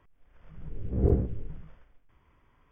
Heavy Woosh Small Sparks
small, effect, heavy, spark, fade, woosh, sparks, noise